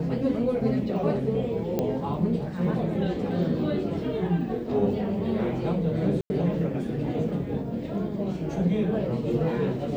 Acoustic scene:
crowded indoor